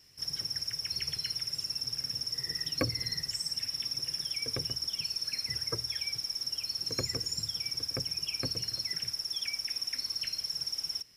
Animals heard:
Red-backed Scrub-Robin, Red-cheeked Cordonbleu